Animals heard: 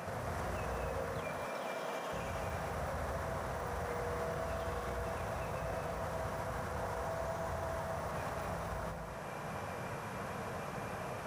Baltimore Oriole